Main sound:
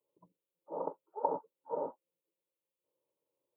sniff